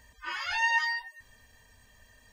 distant creak2
leaning on my computer chair that desperately needs some WD-40. this time, my mic is a bit further away. for reasons I cannot control, there may be noise.
chair, creak, squeak